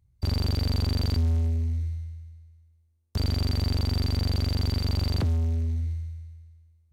Made on a Waldorf Q rack
harsh, jackhammer, noise, synthesizer, waldorf